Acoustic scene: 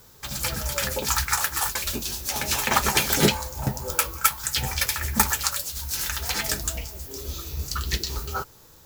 restroom